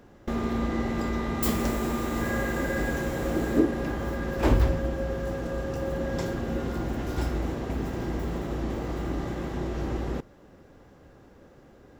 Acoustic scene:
subway